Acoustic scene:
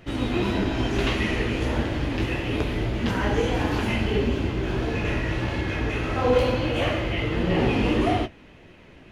subway station